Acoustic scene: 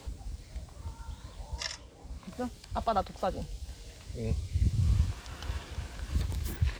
park